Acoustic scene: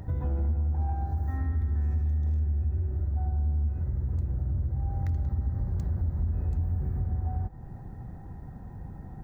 car